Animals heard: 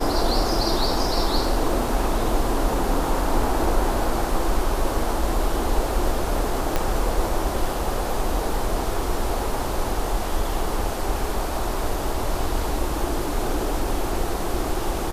Common Yellowthroat